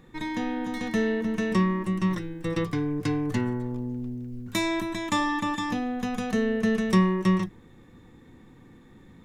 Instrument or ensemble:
acoustic guitar